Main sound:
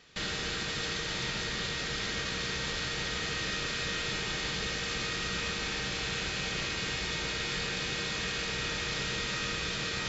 pump